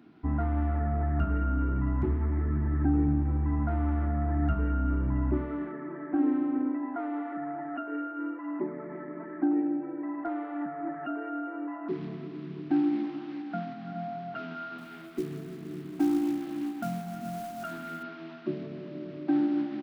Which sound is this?
This is a long sample I made so producers can sample pieces of it and flip in their own way. Also it is 146bpm and is sequenced into individual 4 bar loops, so you could just place on a grid and chop every 4 bars to get all the individual loops.
electronic, hip-hop, loop, music-loop, rap, sample, trap, vinyl-sample